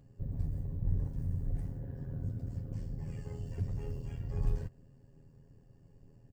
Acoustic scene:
car